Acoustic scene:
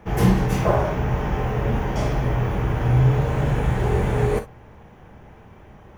elevator